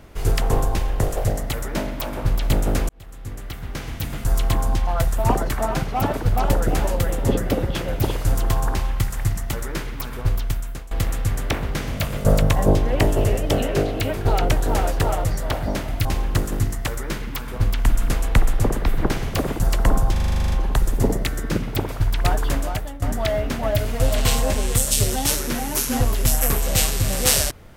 Radio Thoughts 120bpm 16 Bars
Trippy, glitchy beat with sample. Your brain is like a radio!
beats, Mixes, Trippy, Samples, Loops